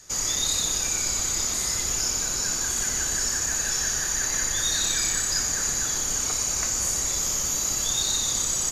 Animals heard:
Buff-throated Woodcreeper, Hauxwell's Thrush, Long-winged Antwren, Piratic Flycatcher